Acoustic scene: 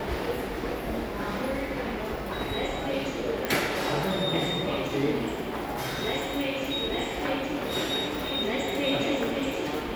subway station